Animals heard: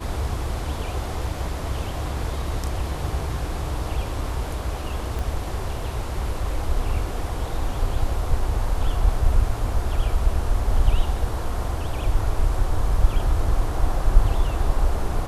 Red-eyed Vireo